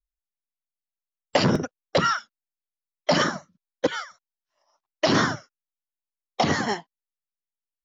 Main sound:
cough